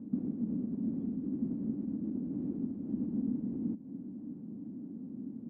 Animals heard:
Blackburnian Warbler